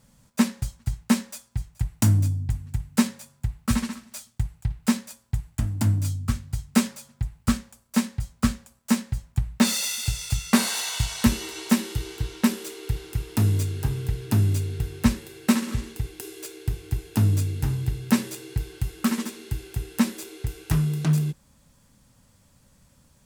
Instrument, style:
drum kit, latin